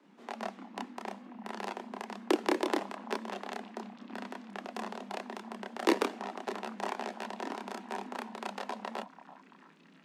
Bonfire Night Fireworks at Abbey Park, Leicester 05.11.11
Recording of the fantastic fireworks display put on by Leicester City Council on bonfire night.
soundscape, filed-recording, soundmap, leicester, fireworks